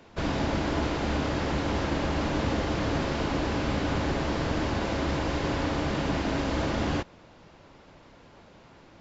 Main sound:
fan